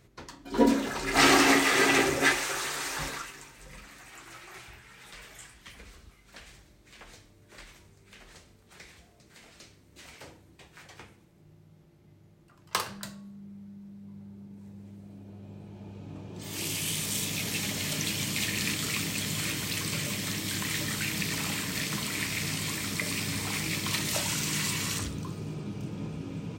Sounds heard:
footsteps, light switch, running water, toilet flushing